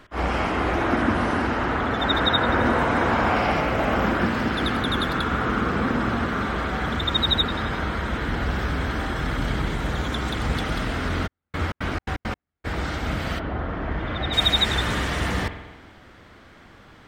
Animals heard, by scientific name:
Teleogryllus emma